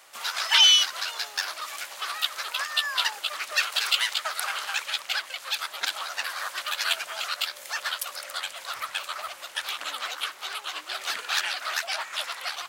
Birds in park
Birds in a park in Westminster recorded on Zoom H4
Urban, Ambiance, Passing, Environment, outside, Field-Recording, Countryside, Birds, Ducks, City, Park, Public, People, Movie